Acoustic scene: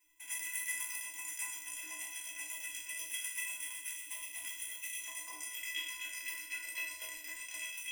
restroom